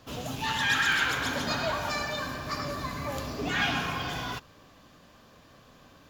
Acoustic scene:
park